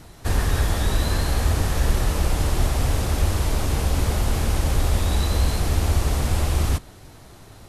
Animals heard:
Eastern Wood-Pewee, Pileated Woodpecker